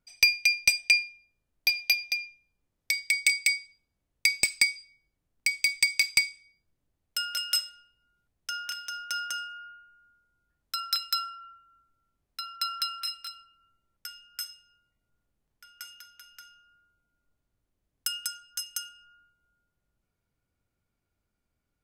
tapping glass
Empty and full glass dinging. Recorded with Zoom H2.
ding, glass, attention, toast, glasses